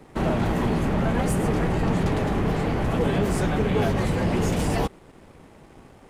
A walk inside one of the new metropolitan stations of Madrid, Spain. You can hear people walking, mechanic stairs, trains, voices of speakers, train arriving, people entering the train and the start of the travel.
Sound recording by Juan Jose Dominguez.